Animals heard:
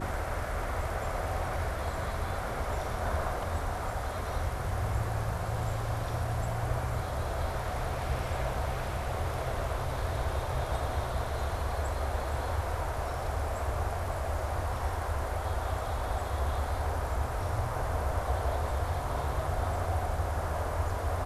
Black-capped Chickadee